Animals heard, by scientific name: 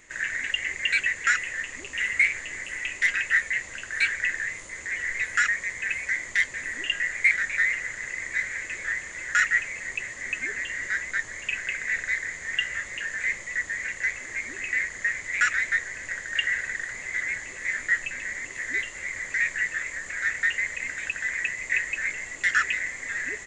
Boana bischoffi, Leptodactylus latrans, Sphaenorhynchus surdus